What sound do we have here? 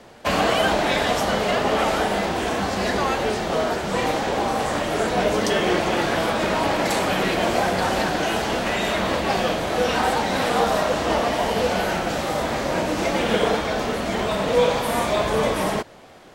airport waiting area busy2
airport waiting area busy
airport, area, waiting, busy